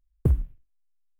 this series is done through layering and processing many samples of drum sounds i synthesised using various plugins namely xoxo's vst's and zynaddsubfx mixed with some old hardware samples i made a long time ago. there are 4 packs of the same series : PERC SNARE KICK and HATS all using the same process.
bass, bassd, bass-drum, bassdrum, bd, deep, drum, floor, hard, kick, kickdrum, kicks, layered, low, processed, synthetic